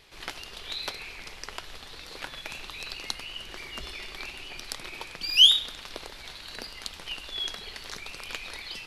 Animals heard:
Apapane, Iiwi, Omao, Red-billed Leiothrix